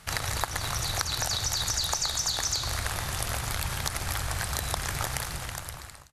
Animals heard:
Black-capped Chickadee, Ovenbird